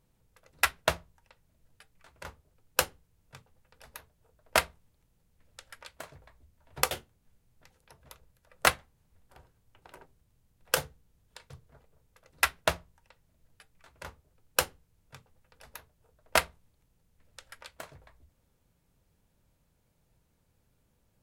Briefcase Latch close
Stereo Recording of a briefcase latch
box, case, close, Cabinet, Briefcase, Latch